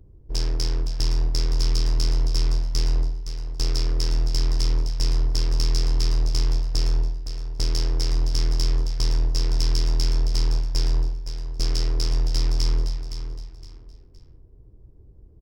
Some recordings using my modular synth (with Mungo W0 in the core)
Synth, Modular, Mungo, Analog, W0